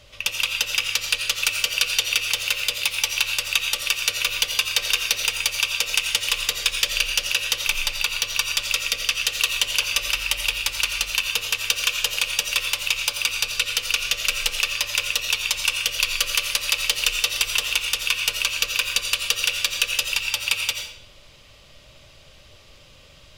Timer Ticking
A ticking timer built into an electric oven. The ticking is quite fast and has quite a bit of a 'clunk' as it resonates through the panel of the cooker. Could be used as the countdown timer of a bomb.
Recorded using a pair of Lewitt LCT540S microphones into a Zoom F3.
This file will loop smoothly so if you need the sound to last longer, simply paste it after itself or loop it.
counter, 1-10